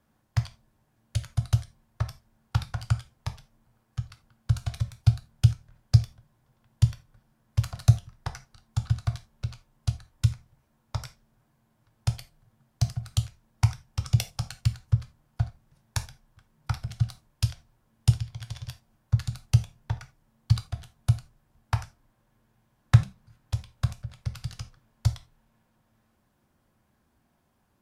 Calculator typing sounds recorded with a Rode Procaster Mic.
maths, accounting, office, calculator, finance, numbers